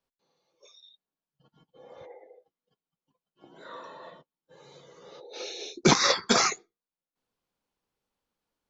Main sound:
cough